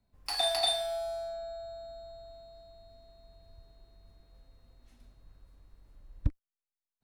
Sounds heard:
doorbell, door, domestic sounds and home sounds, alarm